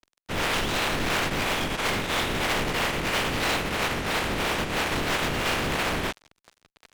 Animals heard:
Apapane, Iiwi